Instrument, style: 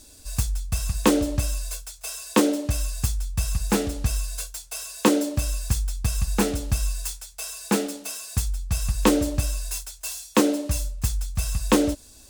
drum kit, hiphop